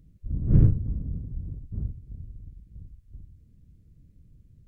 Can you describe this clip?
Quite realistic thunder sounds. I've recorded this by blowing into the microphone.